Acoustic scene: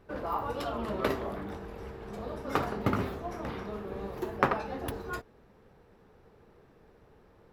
restaurant